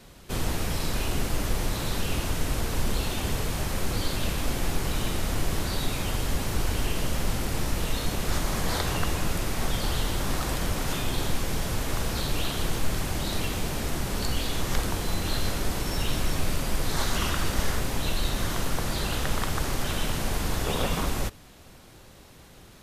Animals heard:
Red-eyed Vireo